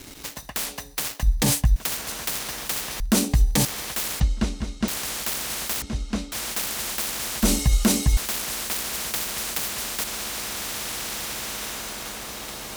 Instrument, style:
drum kit, punk